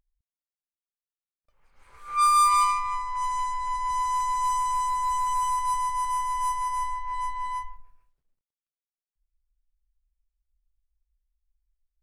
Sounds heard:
harmonica, musical instrument, music